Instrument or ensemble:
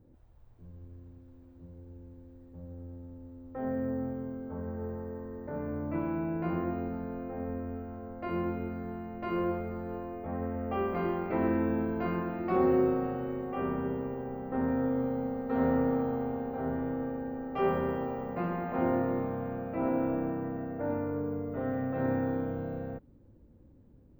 solo piano